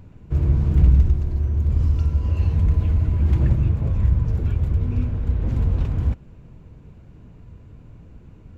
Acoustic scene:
car